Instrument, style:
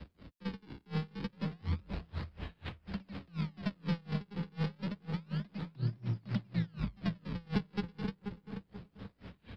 drum kit, soul